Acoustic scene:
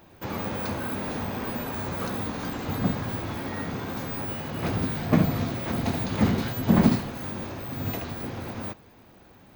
bus